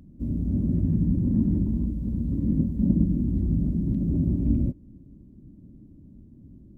Doing some stuff underwater.
under, underwater, water